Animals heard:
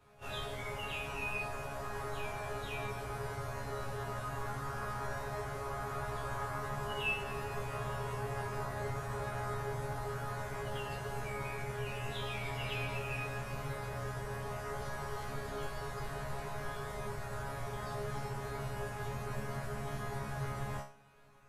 Baltimore Oriole